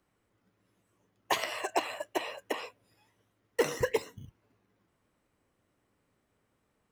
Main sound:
cough